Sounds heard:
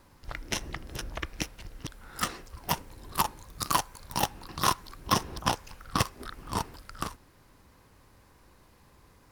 chewing and mastication